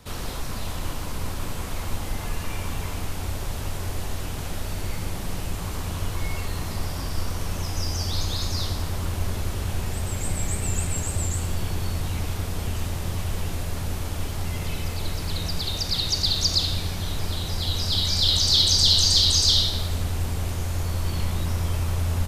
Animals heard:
Black-and-white Warbler, Black-throated Blue Warbler, Black-throated Green Warbler, Chestnut-sided Warbler, Ovenbird, Wood Thrush